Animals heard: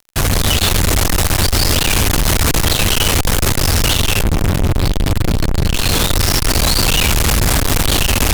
Black-throated Green Warbler, Red-eyed Vireo